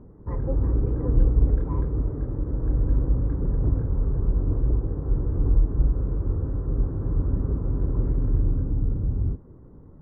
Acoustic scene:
car